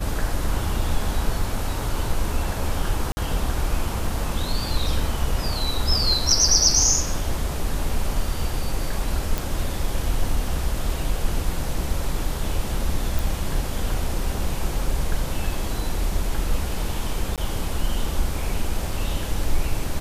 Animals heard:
Black-throated Blue Warbler, Black-throated Green Warbler, Eastern Wood pewee, Hermit Thrush, Scarlet Tanager